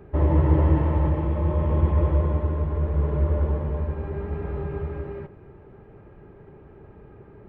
ZERILLO Alexandre 2015 2016 Banshee
Based on the sound of a creaking door. We shortened it to keep the creaking part. It's an alternative version of the "Doorzilla Reborn" with a Paulstretch effect (Stretch : 10 / Resolution : 0.25) and less Tremolo. It is a bit long but I think it's good to create a tense ambience.
Description selon Schaeffer :
Continu Varié
Son cannelé
Harmonique caverneuse, âpre, organique.
Timbre rugueux comme un hurlement d’outre-tombe.
Chevrotant.
L'attaque est abrupte, bien que non violente.
Variation serpentine.
Site